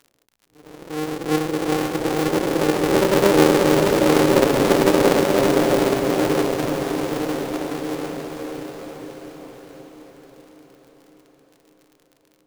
Artillery Drone Cadmium
Second set of 4 drones created by convoluting an artillery gunshot with some weird impulse responses.
Ambient, Soundscape, Drone, Space